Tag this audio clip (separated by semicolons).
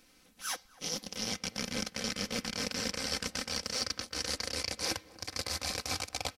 creepy; shoe